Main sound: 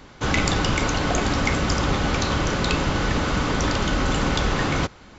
pump